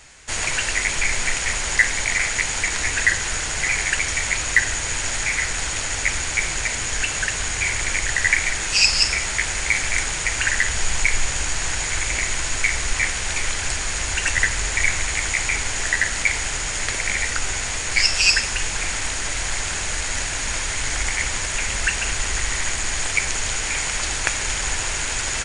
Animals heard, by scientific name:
Dendropsophus minutus, Leptodactylus podicipinus, Pithecopus azureus